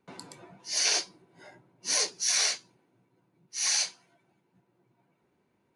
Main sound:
sniff